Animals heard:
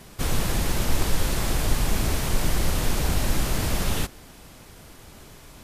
Red-eyed Vireo